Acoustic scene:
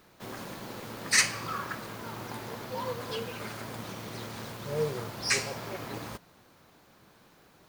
park